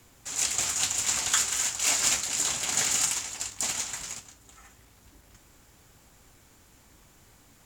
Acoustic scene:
kitchen